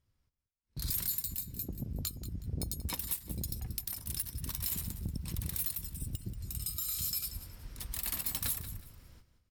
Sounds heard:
cutlery and silverware, domestic sounds and home sounds